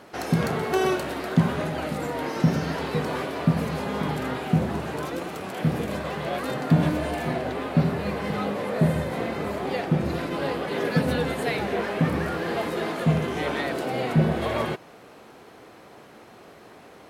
Distant marching band
Crowd noise during a parade with a marching band drumming in the distance.